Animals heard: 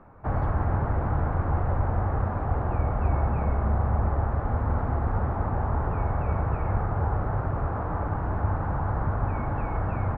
Tufted Titmouse